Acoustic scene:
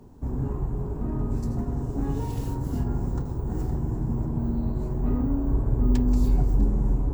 car